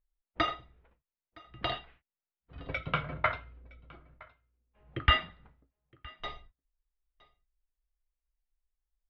cutlery utensil spoon fork knife down plate nice detail roomy